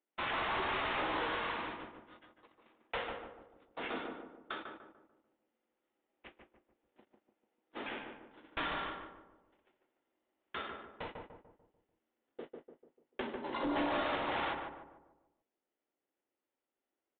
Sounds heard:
door open close, light switch, toilet flushing